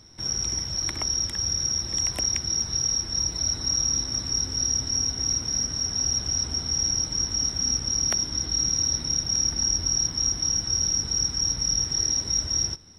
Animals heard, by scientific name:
Truljalia hibinonis